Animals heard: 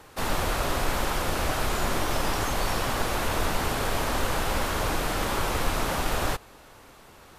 Brown Creeper